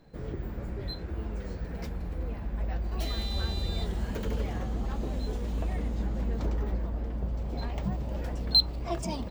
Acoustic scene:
bus